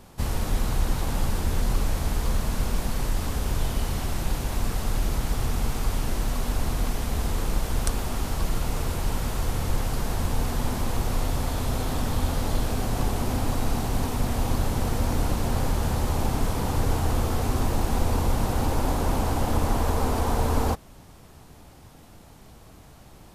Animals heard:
Blue-headed Vireo, Ovenbird